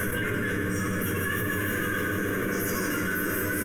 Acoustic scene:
subway